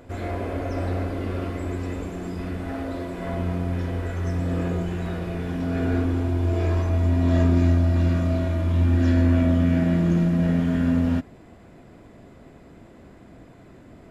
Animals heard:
Black-capped Chickadee, Gray Catbird